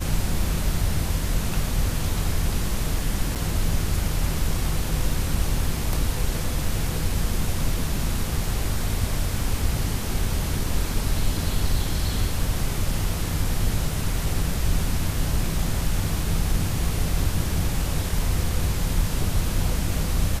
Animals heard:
Ovenbird